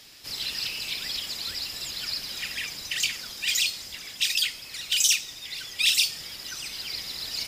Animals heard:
Red-faced Crombec, White-browed Sparrow-Weaver